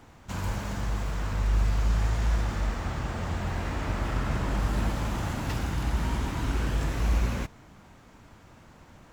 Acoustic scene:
residential area